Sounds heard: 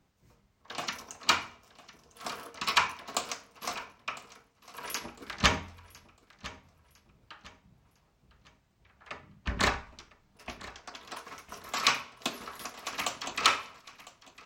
door open close, keychain